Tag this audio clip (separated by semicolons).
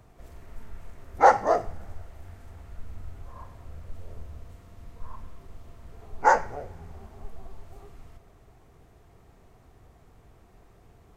dogs; barking; night